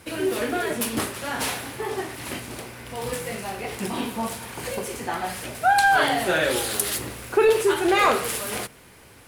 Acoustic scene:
crowded indoor